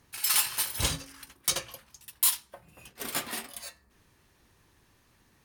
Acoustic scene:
kitchen